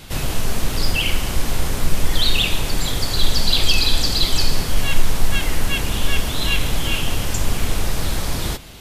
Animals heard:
Ovenbird, Red-breasted Nuthatch, Red-eyed Vireo, Scarlet Tanager